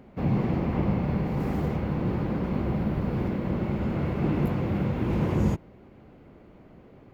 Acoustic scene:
subway